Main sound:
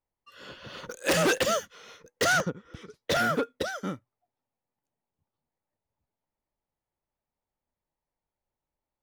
cough